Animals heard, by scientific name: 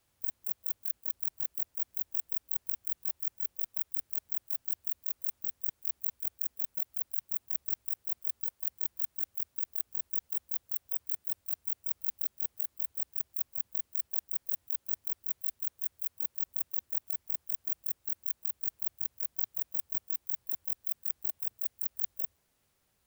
Metrioptera brachyptera